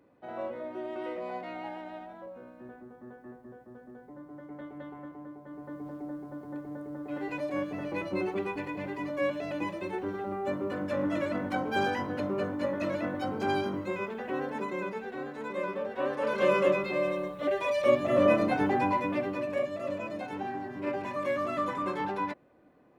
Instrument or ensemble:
accompanied violin